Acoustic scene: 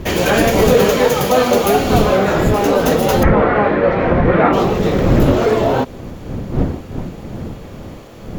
cafe